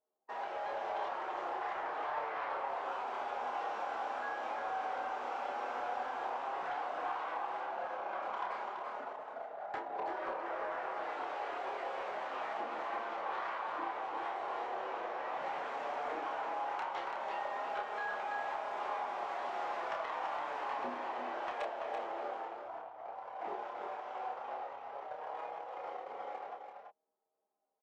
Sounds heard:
phone ringing, toilet flushing, vacuum cleaner